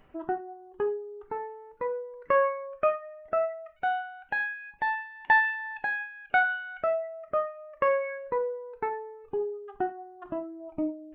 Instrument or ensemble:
electric guitar